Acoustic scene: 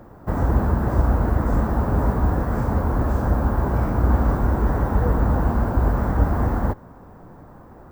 park